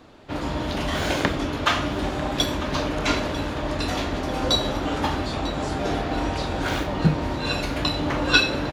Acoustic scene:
restaurant